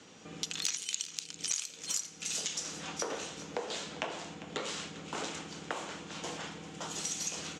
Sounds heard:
footsteps, keychain